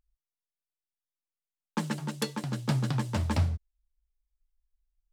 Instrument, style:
drum kit, hiphop